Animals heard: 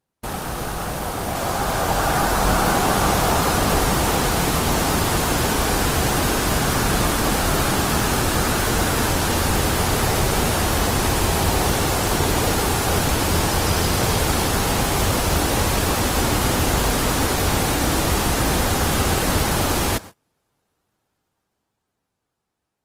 Yellow-rumped Warbler